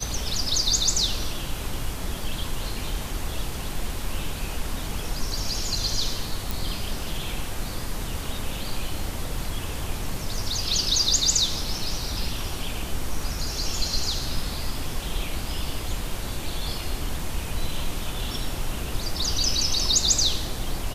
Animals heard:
Black-capped Chickadee, Black-throated Blue Warbler, Chestnut-sided Warbler, Red-eyed Vireo